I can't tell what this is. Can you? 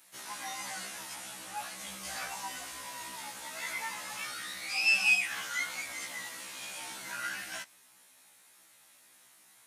newjersey OC wonderscreams
Screaming at Wonderland Pier in Ocean City recorded with DS-40 and edited and Wavoaur.
ocean-city, ambiance, field-recording, wonderland